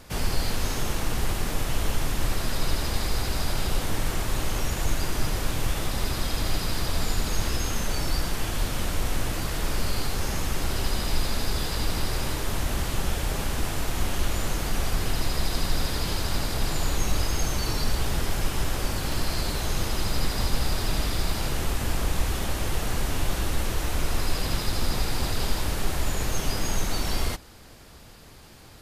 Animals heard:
Black-throated Blue Warbler, Brown Creeper, Dark-eyed Junco, Winter Wren